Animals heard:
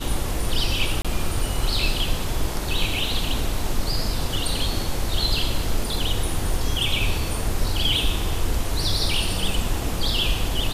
Eastern Wood pewee, Hermit Thrush, Red-eyed Vireo, Unknown